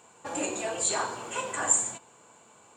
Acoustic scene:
subway station